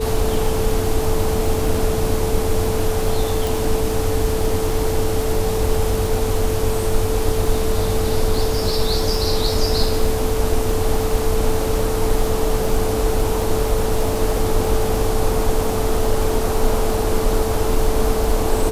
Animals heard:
Blue-headed Vireo, Common Yellowthroat, Ovenbird